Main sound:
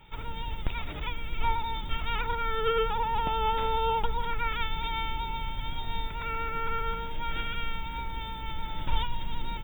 mosquito